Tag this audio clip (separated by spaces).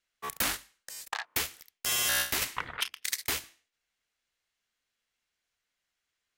Abstract Loops Percussion